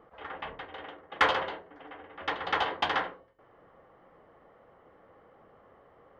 Recording of me rattling an old metal filing cabinet door.